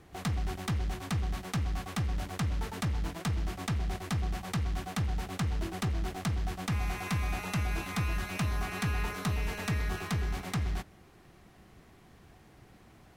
Trance Train
loop, 140bpm, dance, techno, trance